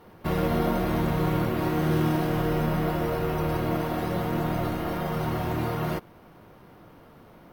Celestial temple
This set of chords is allmost too good to be true. Are you ready to be blown away? Rendered in FL Studio 8 Producer edition with several instances of Korg Wavestation, Korg M1, reFX Nexus and WusikStation accompanied with a few instances of Synplant bleeps. Took me about 6 hours to compose with all adjustments needed.
angels, bright, close, distant, evolving, godlike, heavenly, overwhelming, pad, smooth, soft